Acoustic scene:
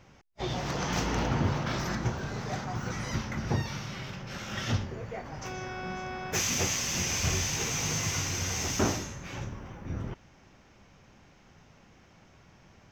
bus